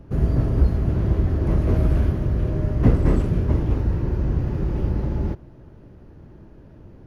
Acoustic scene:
subway